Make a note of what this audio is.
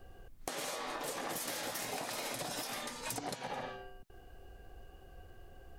Metal Crash
Various metals clashing. Recorded with AKG-C414 microphone.
impact, crash, hit, bang, metal